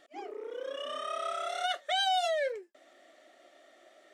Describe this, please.
BRRRRR-OOHOO 01
This sample pack contains people making jolly noises for a "party track" which was part of a cheerful, upbeat record. Original tempo was 129BPM. This sample is the artist making a vocal modulation up to the phrase "Ooh-hoo!"
vocals, shot, 129bpm, male, stabs, female, party, shots, vocal, stab